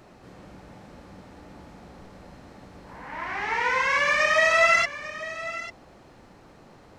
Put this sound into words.
two small mechanical sirens recorded with a h2 recorder in a factory building. one siren is very close, the other in a remote place. you can also hear the sound of a door and ambient noise.